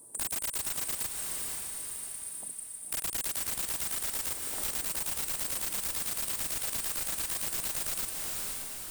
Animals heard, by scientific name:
Tettigonia viridissima